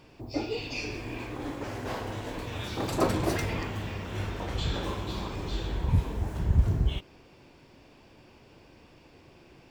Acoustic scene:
elevator